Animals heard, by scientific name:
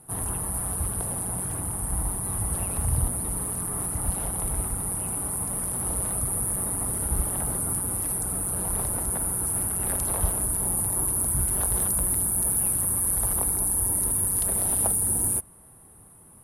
Okanagana hesperia